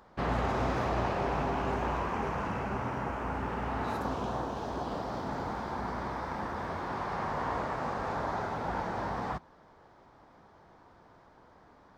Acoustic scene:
street